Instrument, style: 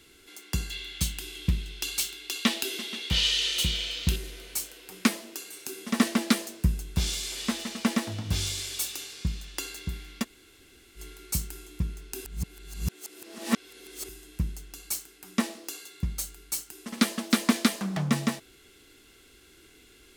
drum kit, rock